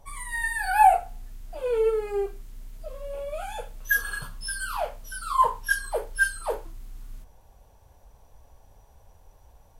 This version is shorter (about 15 seconds long) and primarily edited to remove the loudest whining and the distortion due to clipping.